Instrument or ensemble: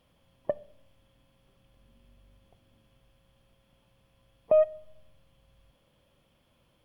electric guitar